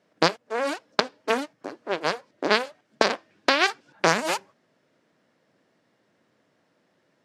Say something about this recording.
Extremelly Farting
Not real fart
Microphone not been harmed (:
fart, smell, people, smelly, bad